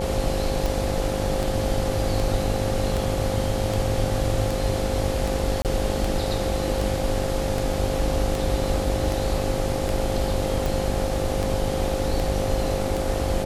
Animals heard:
American Goldfinch